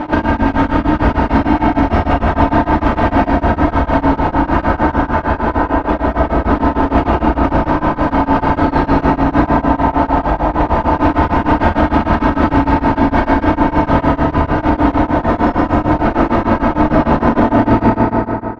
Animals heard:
Eastern Wood pewee